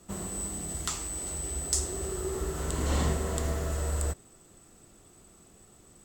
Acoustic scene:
elevator